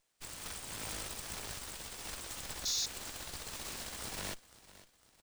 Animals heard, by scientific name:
Tettigonia viridissima